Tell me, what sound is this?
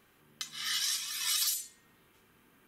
Unsheathing the sword
scrape, metal, combat, unsheath, shing, sword, katana, scabbard, knife, sheath, weapon, blade, draw, unsheathing